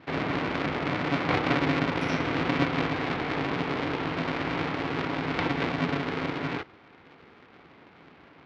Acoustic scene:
street